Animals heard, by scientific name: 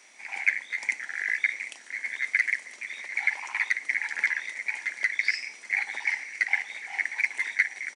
Boana raniceps, Dendropsophus minutus